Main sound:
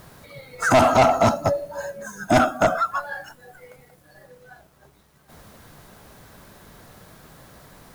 laughter